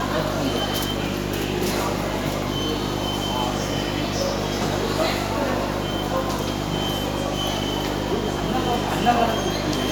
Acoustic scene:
subway station